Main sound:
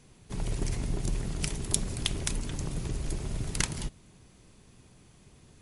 fire